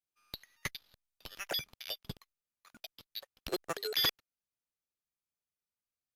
This is a short sample of some random blatherings from my bent Ti Math & Spell. Typical phoneme randomness.